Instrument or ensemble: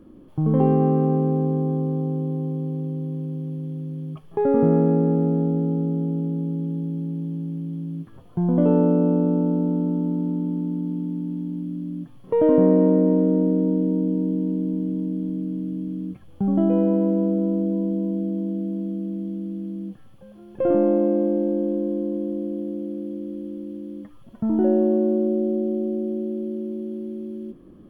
electric guitar